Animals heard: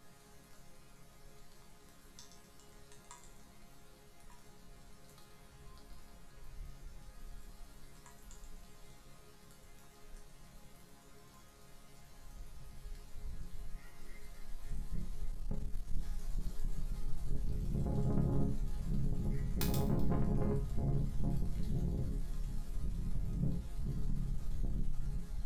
Canada Goose, Mallard